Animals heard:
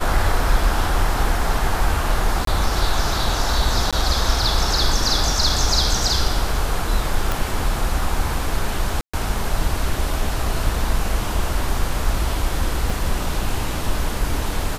Ovenbird